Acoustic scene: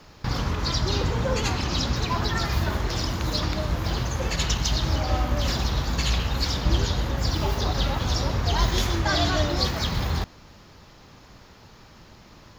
park